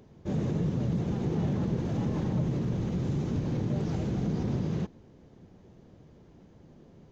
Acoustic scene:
subway